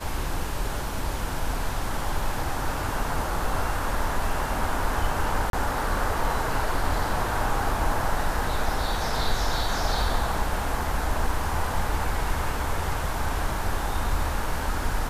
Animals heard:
Ovenbird